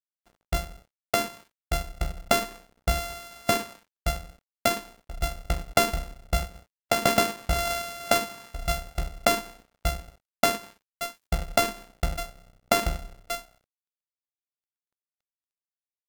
Rock beat loop 18 - 1-4 rock and fill - REMIX 1
Made the kick lower in fq and tried to make the drums sound more 60's soul.
remix, drum, soul